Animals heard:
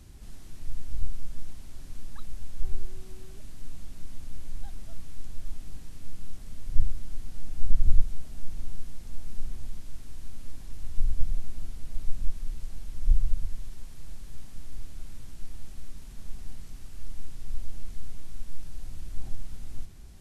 Hawaiian Petrel